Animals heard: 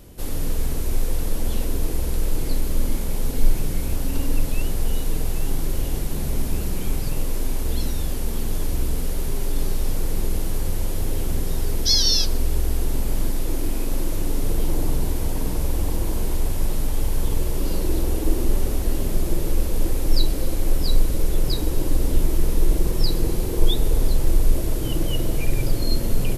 Apapane, Hawaii Amakihi, Red-billed Leiothrix